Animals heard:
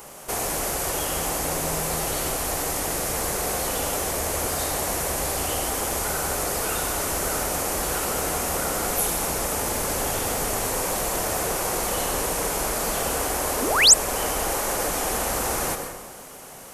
Red-eyed Vireo